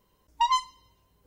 My first upload. It's a clown horn being used at an office. Great for all clown lovers and haters! Recorded with wireless Sennheiser Lav onto Canon C300.
Clown, honk, horn